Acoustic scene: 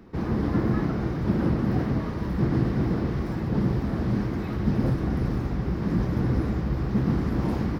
subway